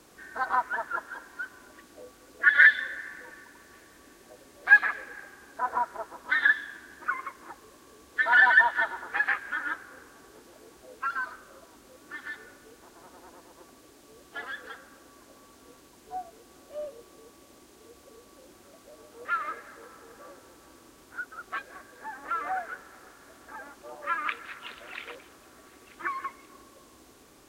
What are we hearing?
Pinkfoot Geese Roosting
Late night recording of roosting Pinkfoot Geese. Some Berwick swans nearby. Mic Em-172 pair in parabolic dish. olympus-lS-5
field-recording, Marsh